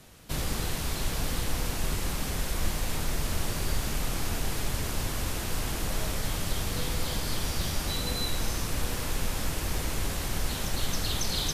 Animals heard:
Black-throated Green Warbler, Mourning Dove, Ovenbird